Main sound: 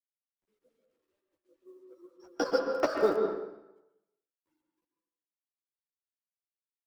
cough